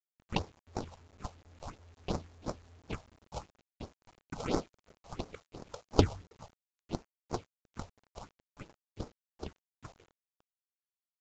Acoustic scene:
kitchen